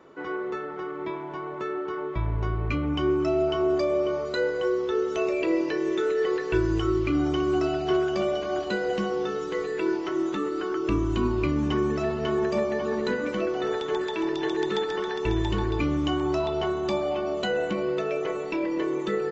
ดนตรีอินโทร-บรรเลง
music intro function